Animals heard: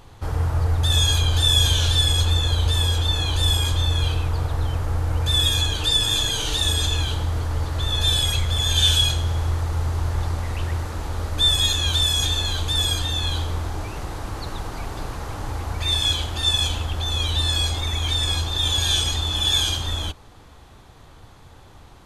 Blue Jay